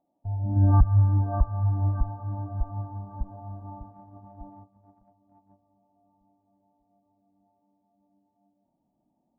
KFA21 100BPM
A collection of pads and atmospheres created with an H4N Zoom Recorder and Ableton Live
ambience, atmospheric, calm, chillout, chillwave, distance, electronica, euphoric, far, melodic, pad, polyphonic, soft, spacey, warm